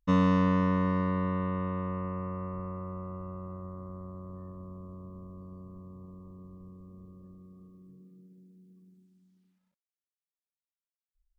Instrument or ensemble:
harpsichord